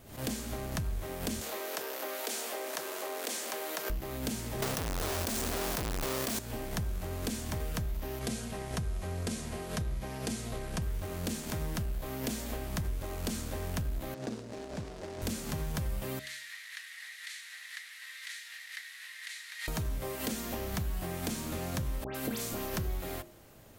Heavy electronic loop. Created within Logic Pro X. Bass is the Eighties Poly Synth with a phaser on it.
bass, eighties, electronic, hard, heavy, loop, loops, mean, modulated, music, piano, processed, synth, synthesizer